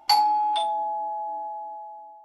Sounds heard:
doorbell, door, domestic sounds and home sounds, alarm